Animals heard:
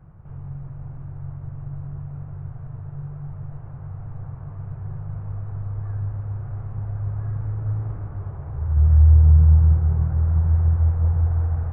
Pine Warbler